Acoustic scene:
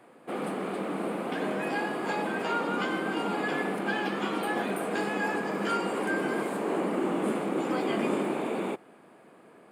subway